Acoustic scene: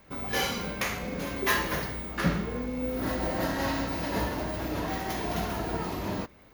cafe